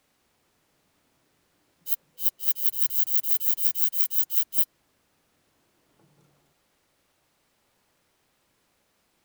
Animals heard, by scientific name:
Phaneroptera falcata